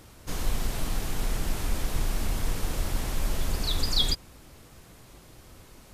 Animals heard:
Ovenbird